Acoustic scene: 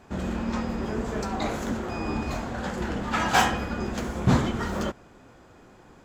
crowded indoor